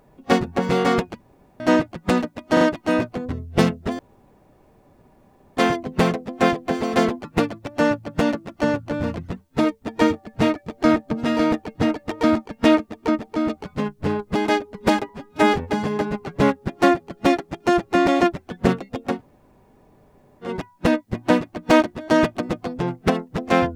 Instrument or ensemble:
acoustic guitar